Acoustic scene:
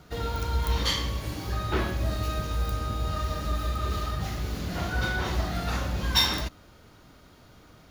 restaurant